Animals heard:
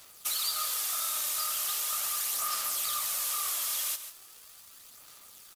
Common Raven, Eastern Wood pewee, Red-eyed Vireo